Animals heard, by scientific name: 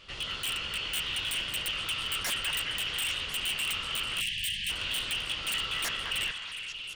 Boana bischoffi, Elachistocleis bicolor, Scinax perereca, Sphaenorhynchus surdus